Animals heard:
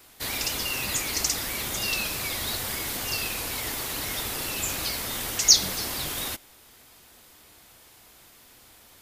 Variable Sunbird